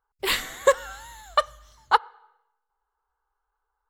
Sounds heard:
laughter, human voice